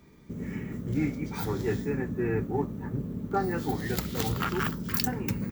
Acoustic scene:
car